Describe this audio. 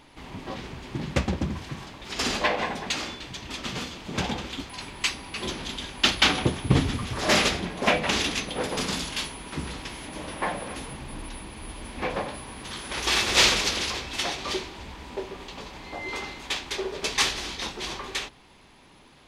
Keilailu, osuma, keilakoneisto / Bowling, strike, hit, bowling machine lifting bowling pins, a close sound
Keilapallo osuu keilapatteriin, keilakone nostaa keilat. Lähiääni.
Paikka/Place: Suomi / Finland / Helsinki
Aika/Date: 20.07.1971
Bowl, Bowling, Bowling-alley, Bowling-machine, Bowling-pins, Field-Recording, Finland, Finnish-Broadcasting-Company, Hit, Keilahalli, Keilailu, Keilakone, Keilapallo, Keilat, Osuma, Soundfx, Sport, Sports, Strike, Suomi, Tehosteet, Urheilu, Yle, Yleisradio